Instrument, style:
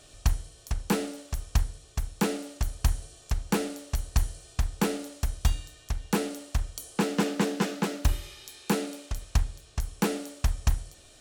drum kit, rock